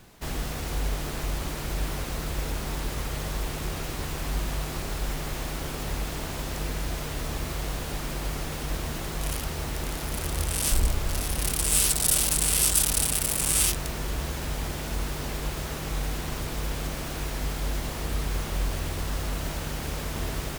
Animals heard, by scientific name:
Chorthippus acroleucus